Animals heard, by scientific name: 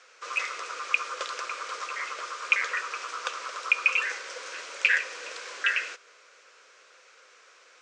Boana bischoffi, Rhinella icterica, Sphaenorhynchus surdus